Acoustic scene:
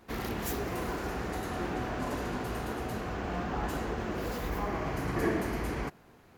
subway station